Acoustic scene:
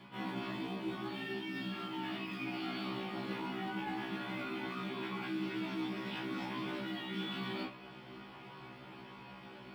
park